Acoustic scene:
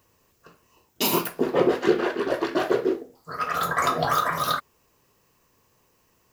restroom